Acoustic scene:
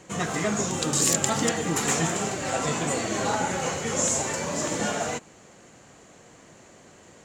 cafe